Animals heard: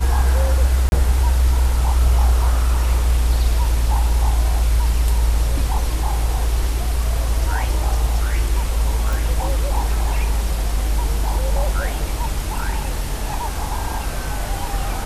Ring-necked Dove